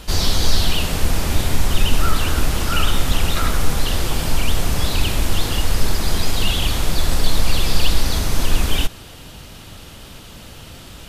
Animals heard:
American Crow, Ovenbird, Red-eyed Vireo